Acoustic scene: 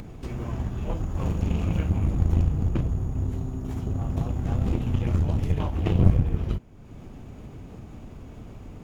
bus